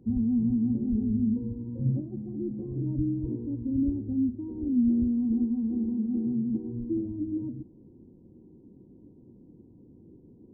A muffled tv sound effect made for a show. I used Milton's sound Tapes volume 4,Milton memory and then ran it through Audacity.